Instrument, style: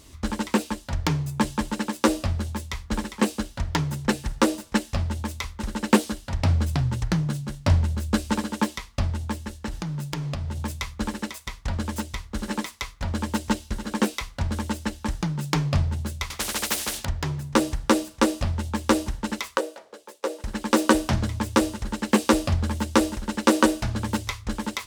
drum kit, latin